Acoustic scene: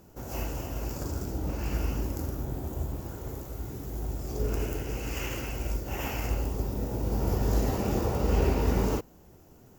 elevator